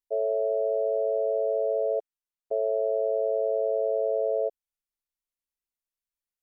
An equal tempered major chord followed by a chord with just intonation applied.